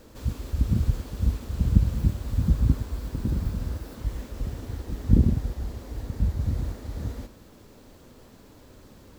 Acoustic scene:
park